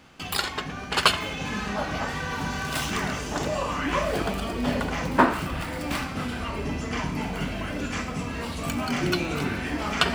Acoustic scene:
restaurant